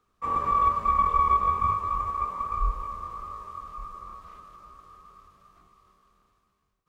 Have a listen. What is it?
The Raetis is a balloon like plant that floats far above the surface, this sound is used to locate other Raetis, as the noise will trigger a reflexive response to make the noise.
(the last one sucked, so I made this instead)